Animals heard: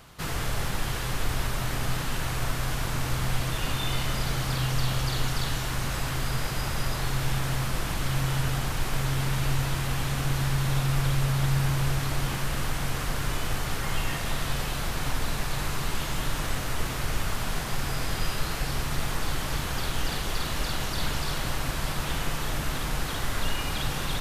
Black-throated Green Warbler, Blackburnian Warbler, Ovenbird, Red-eyed Vireo, Wood Thrush